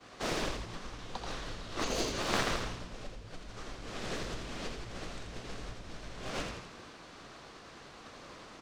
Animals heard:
Ovenbird